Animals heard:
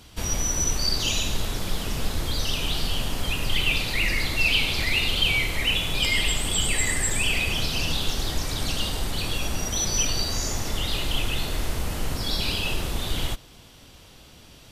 Black-and-white Warbler, Black-throated Green Warbler, Ovenbird, Red-eyed Vireo, Rose-breasted Grosbeak, White-throated Sparrow